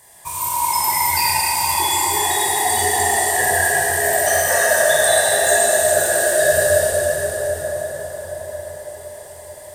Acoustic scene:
restroom